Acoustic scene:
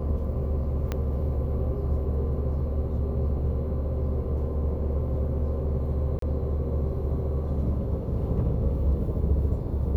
bus